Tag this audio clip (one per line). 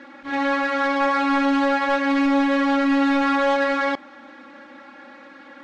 2
c
multisample
strings
synth